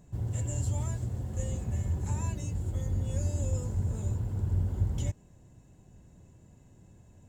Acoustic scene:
car